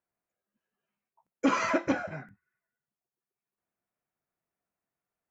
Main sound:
cough